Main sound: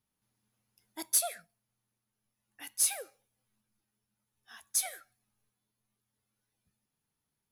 sneeze